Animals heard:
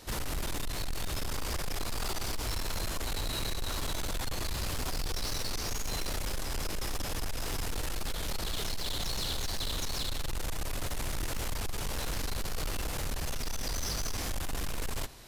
Northern Parula, Ovenbird, Winter Wren